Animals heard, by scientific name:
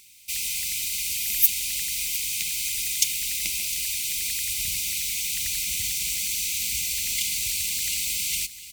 Poecilimon thoracicus